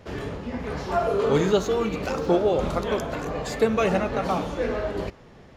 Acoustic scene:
restaurant